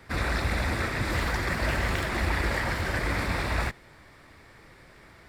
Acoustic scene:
park